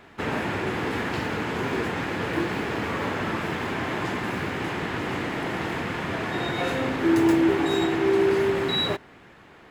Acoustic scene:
subway station